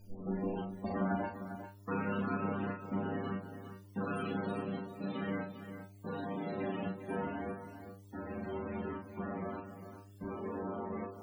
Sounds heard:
aircraft, vehicle